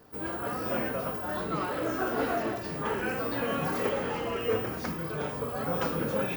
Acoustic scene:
crowded indoor